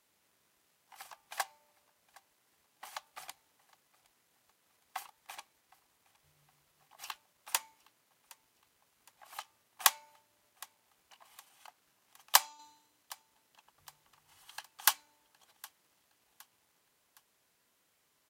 View Master Sounds
Remember those view masters? This is what the wonderful plastic vintage vr-glasses sounded like.